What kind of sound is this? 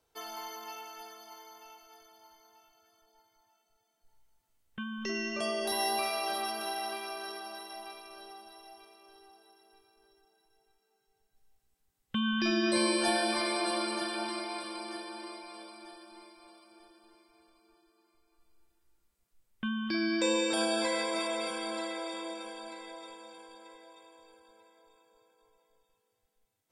Calm Emtim Bell music
Calm looping Emtim Bell music made for multiple purposes created by using a synthesizer and recorded with Magix studio. Edited with audacity.
ambience, ambient, bell, calm, emtim, loop, music, peaceful, relaxed, serene